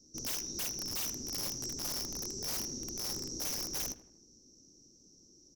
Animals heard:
Amazonian Motmot, Great Antshrike, Piratic Flycatcher, White-winged Becard